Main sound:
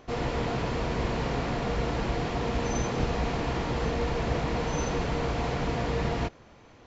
fan